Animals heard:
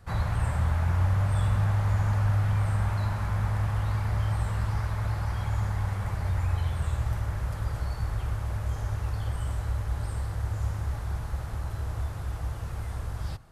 Gray Catbird, Northern Cardinal, unidentified bird